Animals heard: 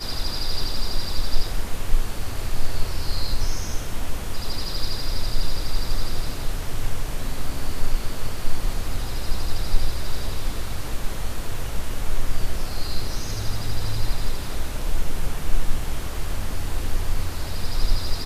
Black-throated Blue Warbler, Dark-eyed Junco